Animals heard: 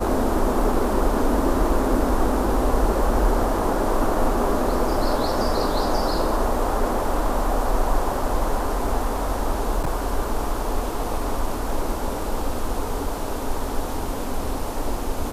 Common Yellowthroat